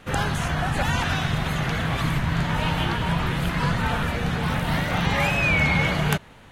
Soundwalk at sunday around India Gate and surrounding fields.